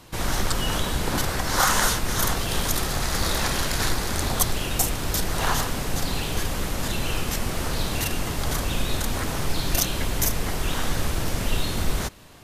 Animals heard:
Red-eyed Vireo